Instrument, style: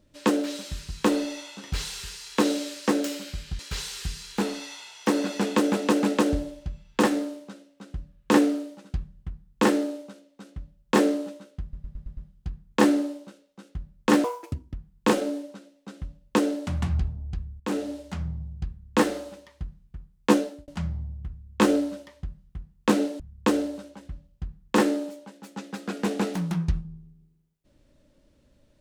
drum kit, funk